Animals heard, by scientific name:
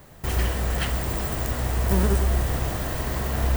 Phaneroptera falcata